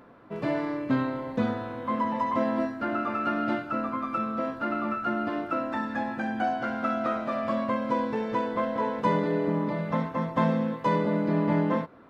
Music from the Sam Fox Silent Movie Book. Played on a Hamilton Vertical - Recorded with a Sony ECM-99 stereo microphone to SonyMD (MZ-N707)